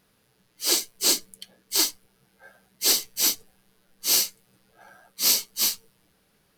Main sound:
sniff